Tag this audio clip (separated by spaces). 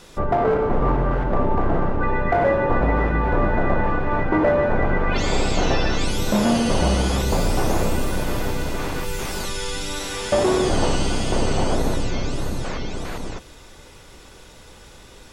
weird experimental sound-drama